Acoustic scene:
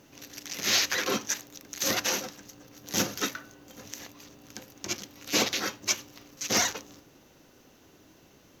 kitchen